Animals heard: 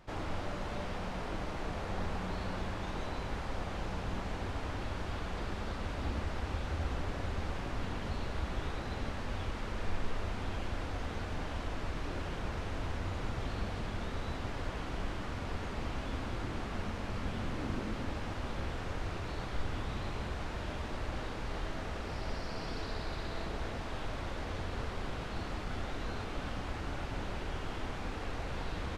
Eastern Wood pewee, Pine Warbler